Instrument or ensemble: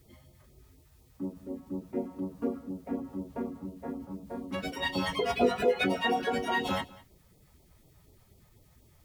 accompanied violin